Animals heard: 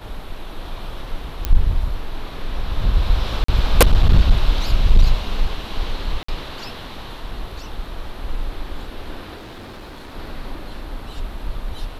Hawaii Amakihi